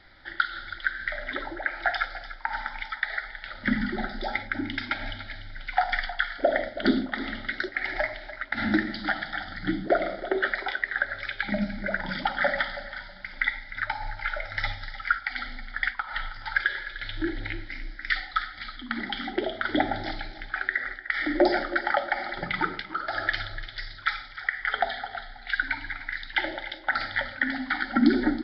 Creepy Hellish Bubbling
Hellish noise of boiling liquid artwork.
hell, eerie, bubbles, boiling, creepy, horror, noise, liquid